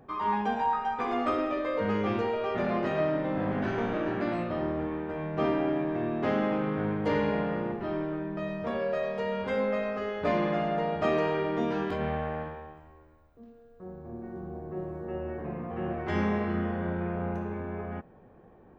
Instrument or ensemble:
solo piano